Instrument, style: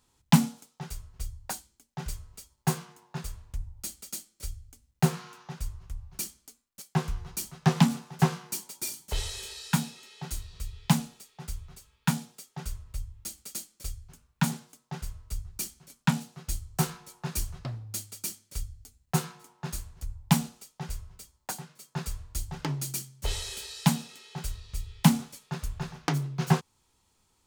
drum kit, neworleans